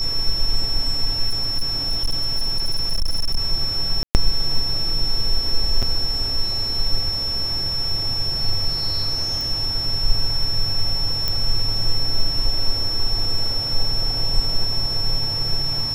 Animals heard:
Black-throated Blue Warbler, Black-throated Green Warbler